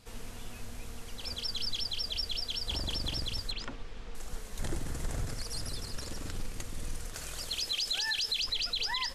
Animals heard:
California Quail, Hawaii Amakihi